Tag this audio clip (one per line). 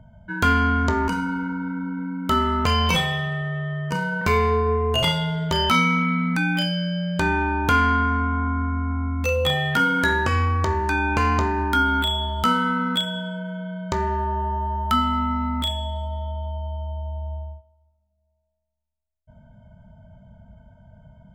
9et
atlas
balinese
calung
collider
data
experiment
gamelan
gangsa
hadron
jegogan
jublag
large
lhc
metallophone
physics
proton
sonification